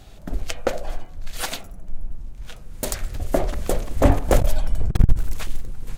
FX Footsteps Metal 01
feet, foley, foot, footstep, footsteps, shoe, step, steps, walk, walking